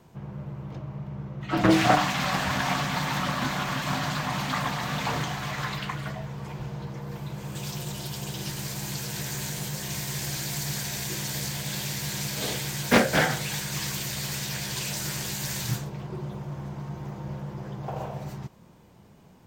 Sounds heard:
running water, toilet flushing